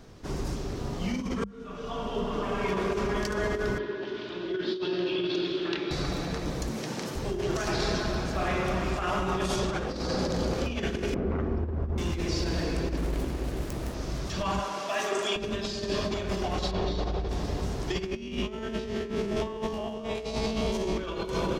Israel basilica agoniae domini
Worship in the Church of All Nations, next to the garden of Gethsemane. Catholic, in English.
Recorded: 17-06-2013.
Format: Mono.
Device: Galaxy Nexus
Posted with permission